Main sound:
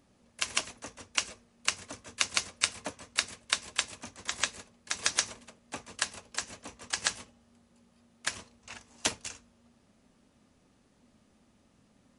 bell